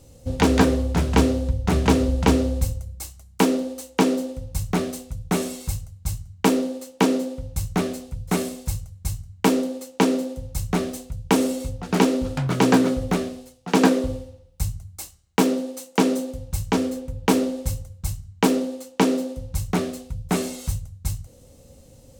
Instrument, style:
drum kit, funk